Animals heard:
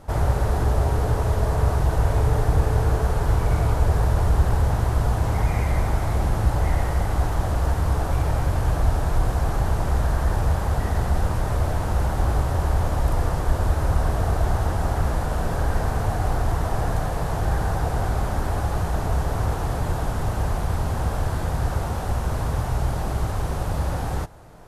unidentified bird